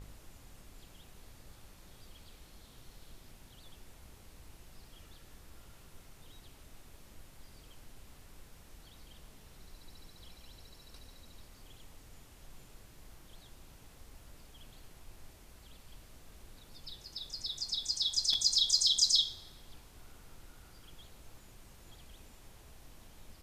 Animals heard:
American Crow, Blackburnian Warbler, Ovenbird, Pine Warbler, Red-eyed Vireo